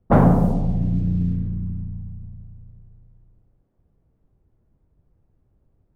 Plat mŽtallique gong mp lg
percussion, household